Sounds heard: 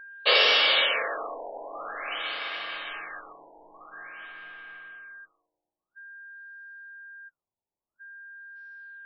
crash cymbal, cymbal, percussion, musical instrument, music